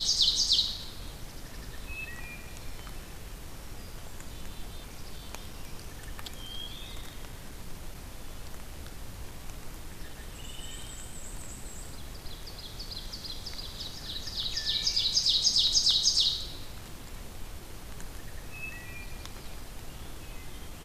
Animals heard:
Black-and-white Warbler, Black-capped Chickadee, Black-throated Green Warbler, Chestnut-sided Warbler, Ovenbird, Wood Thrush